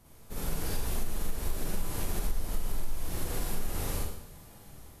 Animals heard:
Hawaii Amakihi